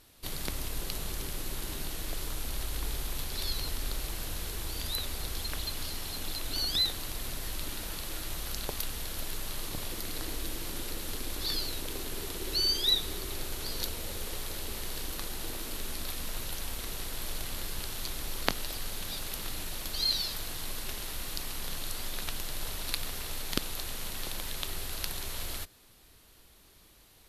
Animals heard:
Hawaii Amakihi